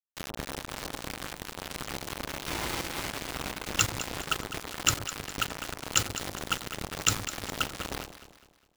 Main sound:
valve